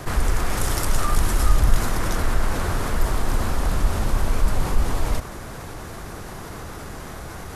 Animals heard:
Common Raven